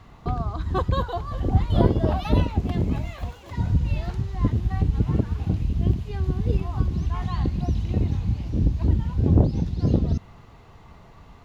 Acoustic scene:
residential area